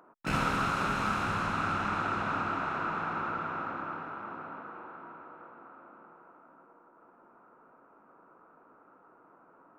electronic synth made with Massive by Voodoom Production
nasty, electronic, synth